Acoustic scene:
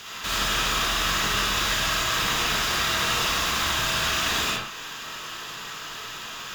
park